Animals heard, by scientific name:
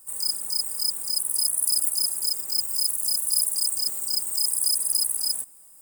Gryllus campestris